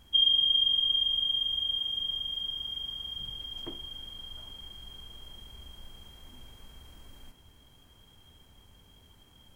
Bell Glocke
a ritual bell from Osaka, Japan. used in religious moments like burials .
Bell, buddhism, temple